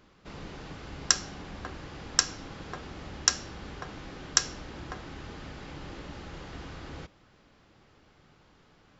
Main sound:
valve